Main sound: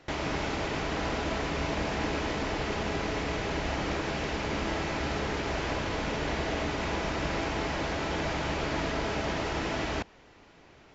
fan